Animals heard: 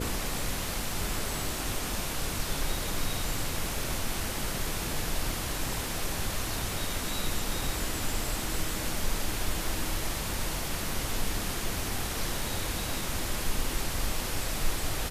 Golden-crowned Kinglet, Mountain Chickadee